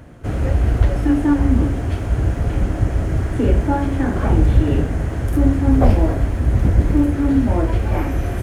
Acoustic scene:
subway